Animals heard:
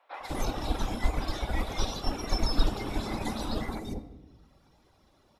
Red-winged Blackbird, unidentified bird